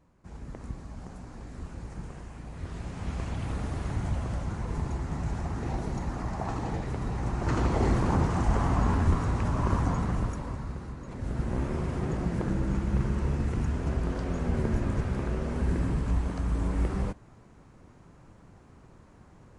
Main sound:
bus